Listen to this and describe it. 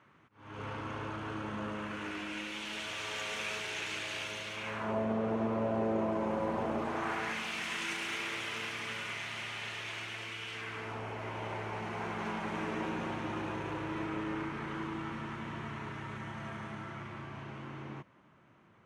This is a recording of a big lawnmower. It was done on an iPhone.